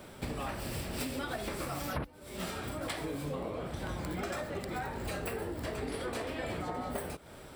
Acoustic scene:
restaurant